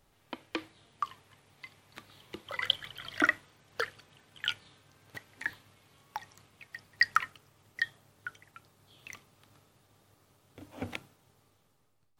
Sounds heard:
tap, fill (with liquid), trickle and dribble, chirp and tweet, engine, liquid, pour, bird vocalization and bird call and bird song, bird, wild animals, animal